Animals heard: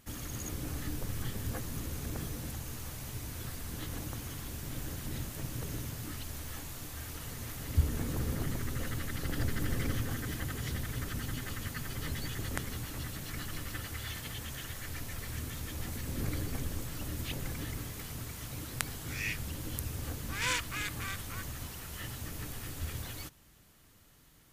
Egyptian Goose